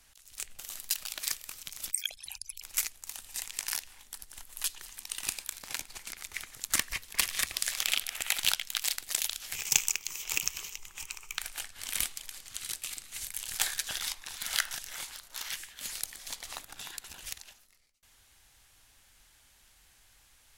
Rolling and twisting a big onion in my hand. The thin layered skin produces paper-like sounds. It has an abstract quality, like bustling of insects. It is perfect as a source for further processing and sculpting.